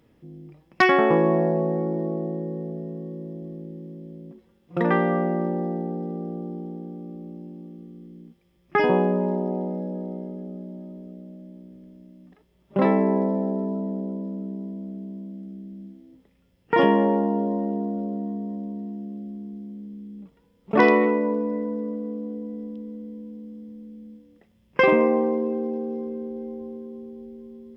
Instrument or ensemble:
electric guitar